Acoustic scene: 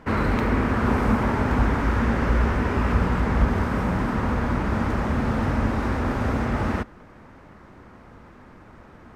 street